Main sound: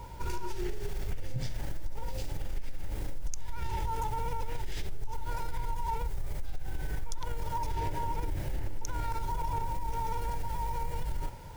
mosquito